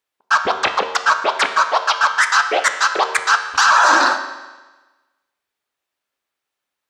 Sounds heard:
scratching (performance technique), musical instrument, music